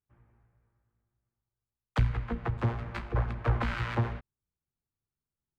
Effect Drum
beat, drum, effects